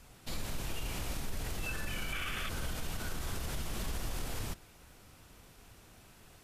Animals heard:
American Crow, Red-eyed Vireo, Wood Thrush